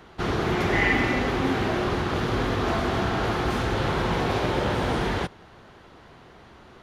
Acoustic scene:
subway station